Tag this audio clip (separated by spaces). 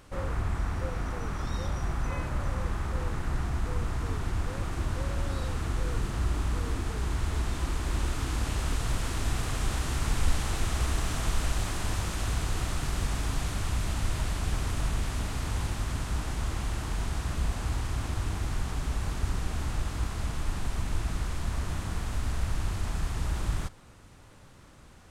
cemetery field-recording white-noise wind windy